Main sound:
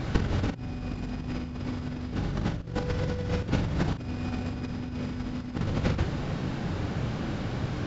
slide rail